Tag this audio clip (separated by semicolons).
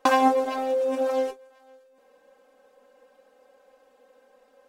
reaktor; multisample; overdriven; lead